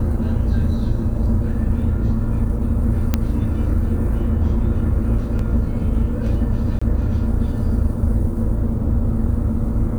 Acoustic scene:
bus